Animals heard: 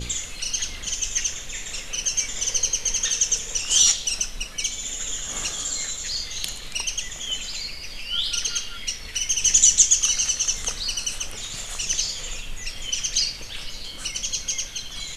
Iiwi, Warbling White-eye